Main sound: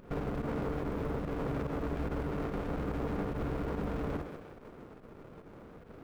fan